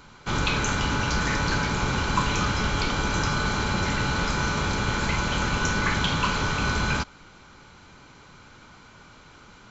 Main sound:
pump